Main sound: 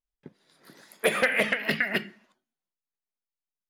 cough